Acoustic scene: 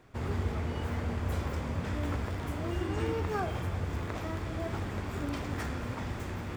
subway station